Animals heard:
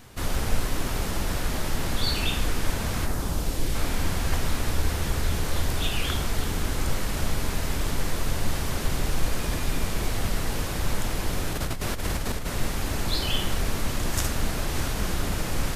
Red-eyed Vireo